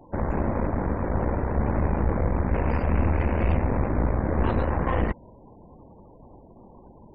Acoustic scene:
park